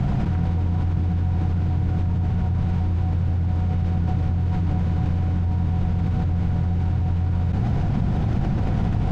Roomtone Hallway Spinnerij Front
Front recording of surround room tone recording.
surround, sounddesign, roomtone